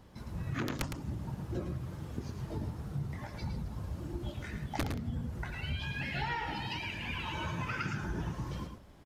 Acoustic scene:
residential area